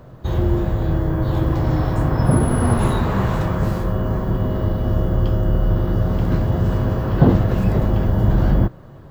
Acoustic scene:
bus